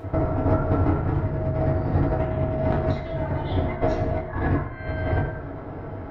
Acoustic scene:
subway